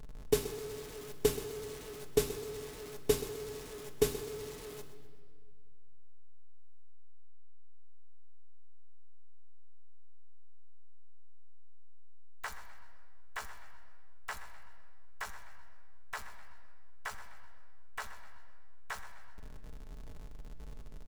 THE LEAD
This is just a loop I made in FL studio, broken down into its core elements.
All of the sounds were made in Sylenth 1.
Produced by - R3K4CE
130, electronic, hat, sylenth, drums, minor, construction, mix